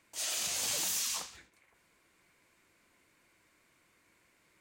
firework twister
bang, boom, destroy, explosion, firework, fire-works, fireworks, long, wide